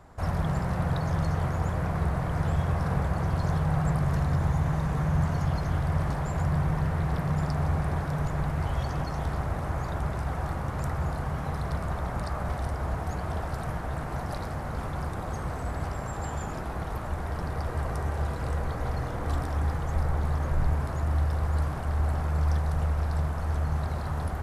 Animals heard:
Black-capped Chickadee